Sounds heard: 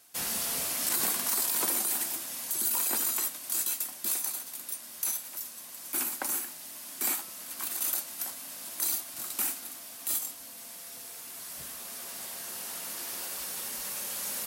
cutlery dishes, running water, vacuum cleaner